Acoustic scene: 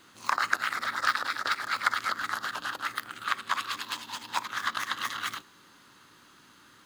restroom